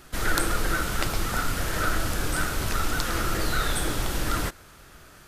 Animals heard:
American Crow, Red-winged Blackbird